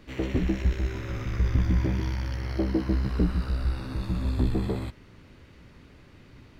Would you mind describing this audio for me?
Insects Of Saturn
alien, ambient, ARP, background, bass, creep, danger, deep, insect, loop, low, Saturn, space, swarm, warning